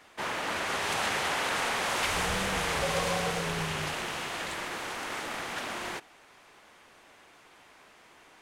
Windscape With Foghorn
The title says it all.
scrape, foghorn, wind, request